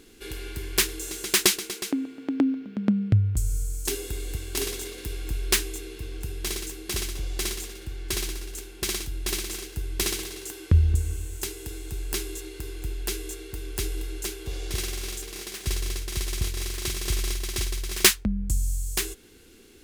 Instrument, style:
drum kit, latin